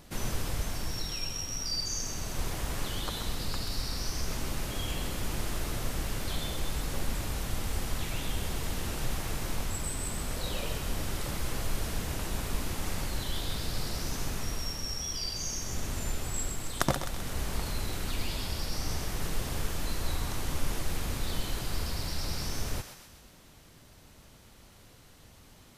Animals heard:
Black-throated Blue Warbler, Black-throated Green Warbler, Blue-headed Vireo, Golden-crowned Kinglet